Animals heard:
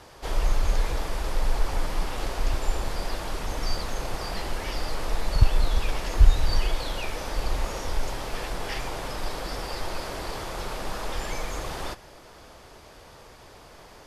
Rufous-breasted Wren